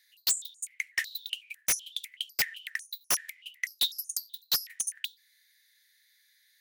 Zajo Loop22 02 classic-liquified-rwrk
a few experiments processing one of the beautiful hip-hop beat uploaded by Zajo (see remix link above)
a classic liquifing filter stereo lfo over 11 semitones pitched up beat. it can be useful for dub and wet compositions